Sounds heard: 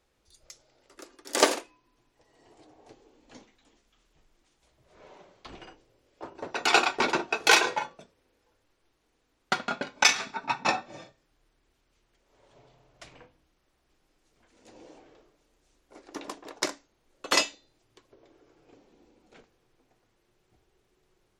cutlery dishes, wardrobe drawer open close